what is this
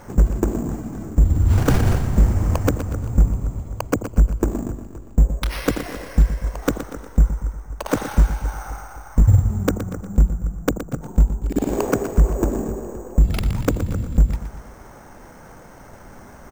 This is just the rhythmic part of this sound:
provided here separately in case anyone wants to use it or process it further.
All sounds heard on this loop are processed versions of these sounds:
The loop was assembled from 2 different smaller loops and processed further with a combination of filtered delays, granular processing and reverb.